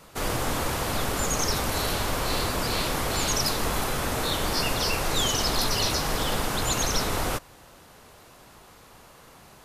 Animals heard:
Fox Sparrow, Mountain Chickadee, Steller's Jay